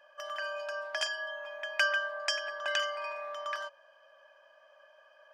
Dull metal windchimes